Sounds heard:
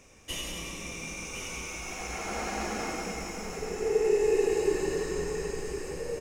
human voice